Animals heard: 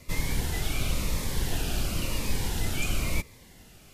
Blue-headed Vireo, Tufted Titmouse